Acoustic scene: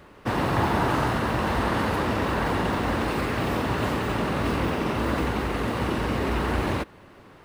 residential area